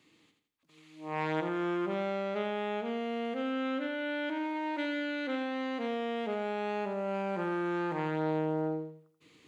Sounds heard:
wind instrument and woodwind instrument, musical instrument, music